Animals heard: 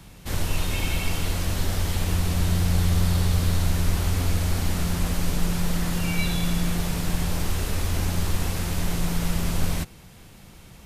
Ovenbird, Wood Thrush